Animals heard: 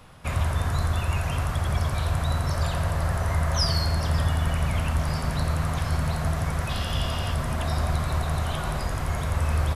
Gray Catbird, Red-winged Blackbird